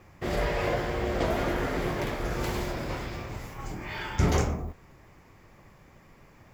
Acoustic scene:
elevator